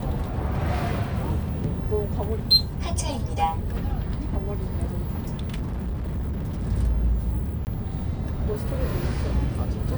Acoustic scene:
bus